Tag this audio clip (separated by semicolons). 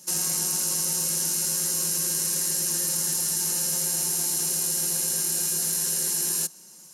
Noise; AmbientPsychedelic